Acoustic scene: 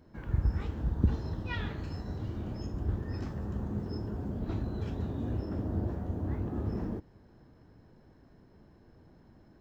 residential area